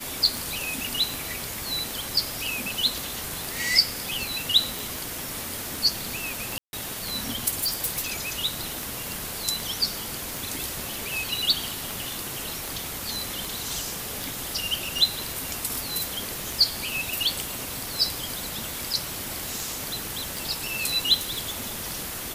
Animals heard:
Red-backed Scrub-Robin